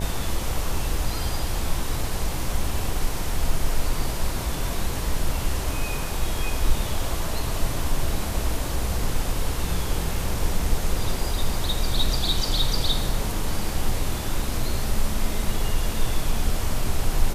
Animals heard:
Blue Jay, Eastern Wood pewee, Hermit Thrush, Ovenbird